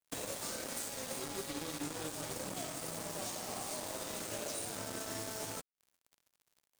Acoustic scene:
cafe